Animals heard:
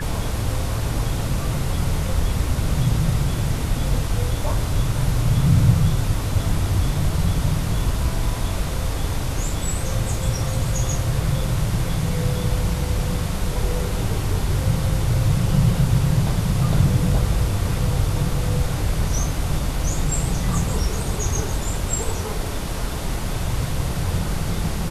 Chestnut-capped Brushfinch